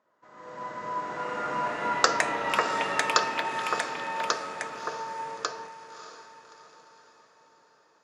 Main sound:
valve